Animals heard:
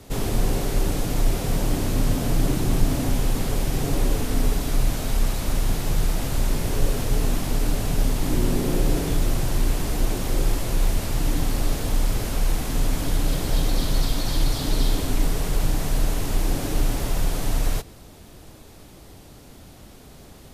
Ovenbird